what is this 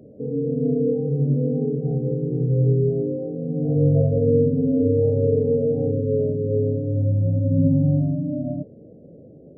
Even space has ghost ships.